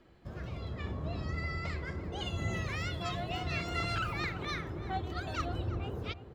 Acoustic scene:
residential area